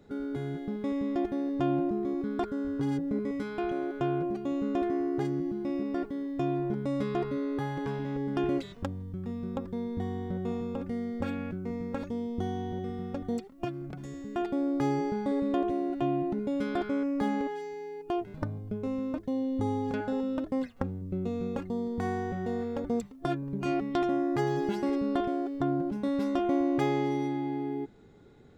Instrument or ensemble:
acoustic guitar